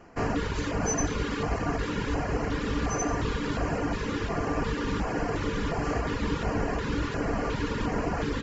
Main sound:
fan